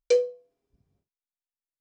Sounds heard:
cowbell, bell